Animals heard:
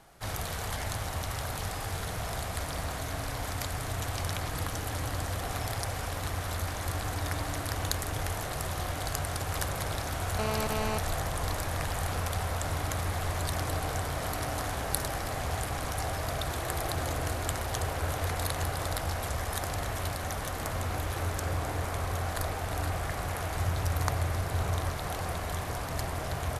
Mallard